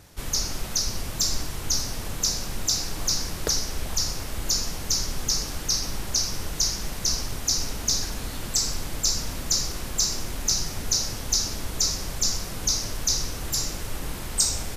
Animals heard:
Eastern Chipmunk